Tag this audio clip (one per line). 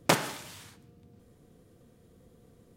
soundeffect
crash
foley
thud
sandbag